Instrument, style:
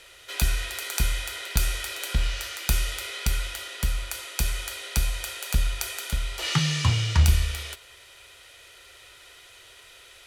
drum kit, jazz